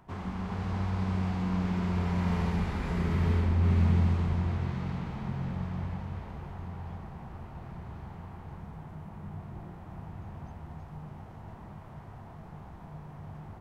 Traffic busy urban street, distant birds - Auckland, New Zealand
Traffic on a busy urban street: cars, loud trucks, soft local birds. One-lane through street, traffic is constantly passing by, no cars stopping, honking, no voices.
Recorded in Auckland, New Zealand in October on a dry day.
ambience, field-recording, noise